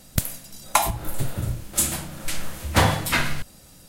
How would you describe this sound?
These samples were made with my H4N or my Samsung Galaxy SII.
I used a Zoom H4N mobile recorder as hardware, as well as Audacity 2.0 as Software. The samples were taken from my surroundings. I wrote the time in the tracknames itself. Everything was recorded in Ingolstadt.